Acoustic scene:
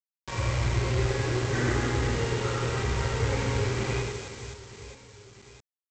crowded indoor